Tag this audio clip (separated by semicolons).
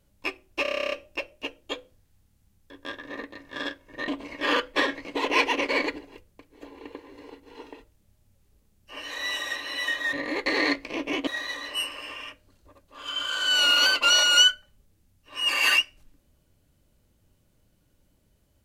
bow; strings; musical-instruments; violin